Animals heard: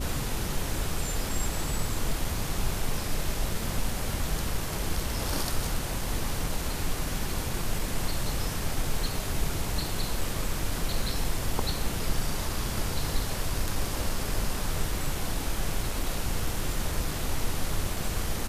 Golden-crowned Kinglet, Red Crossbill, Red Squirrel